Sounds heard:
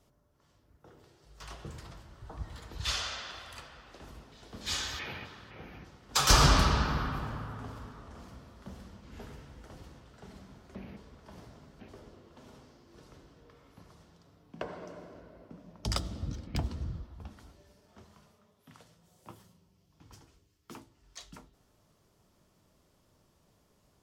door open close, footsteps